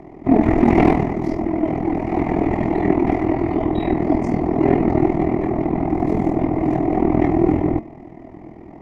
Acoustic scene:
bus